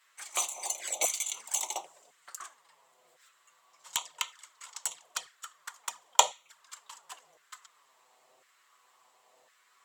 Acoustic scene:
kitchen